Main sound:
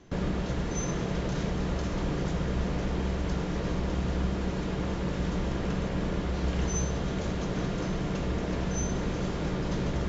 fan